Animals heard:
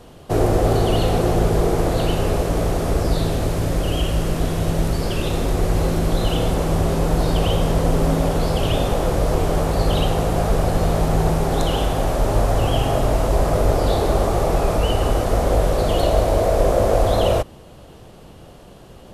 Red-eyed Vireo